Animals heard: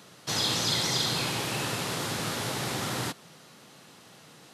Ovenbird